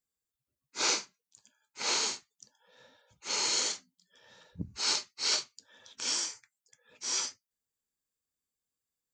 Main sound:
sniff